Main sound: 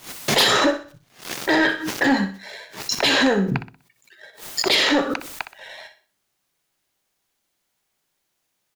cough